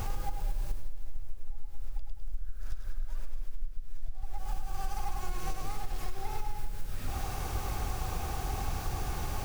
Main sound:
mosquito